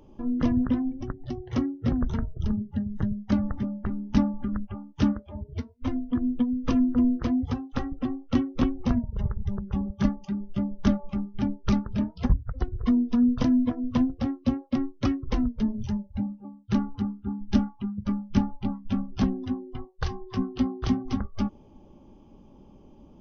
lacky box2
Recorded from a little 'lacky box' I made from a cardboard box and a few elastic bands.
riff, elastic